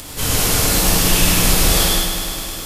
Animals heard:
Black-throated Blue Warbler, Red-eyed Vireo